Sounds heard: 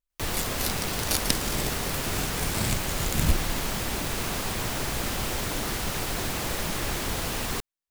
tearing